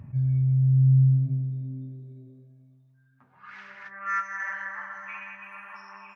A gentle pad with high metallic/watery sounds.
distant, drip, pad